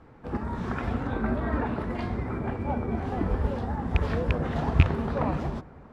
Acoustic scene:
park